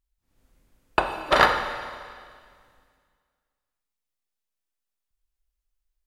laying down a plate on a wooden table